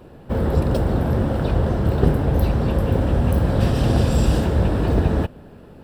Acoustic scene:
residential area